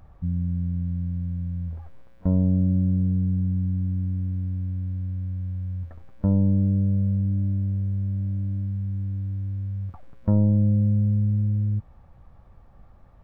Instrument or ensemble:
electric guitar